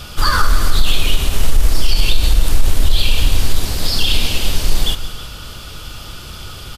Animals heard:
American Crow, Red-eyed Vireo